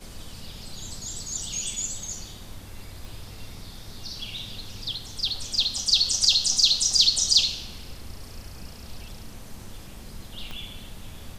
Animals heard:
American Robin, Black-and-white Warbler, Chipping Sparrow, Ovenbird, Red-eyed Vireo, Tennessee Warbler, Winter Wren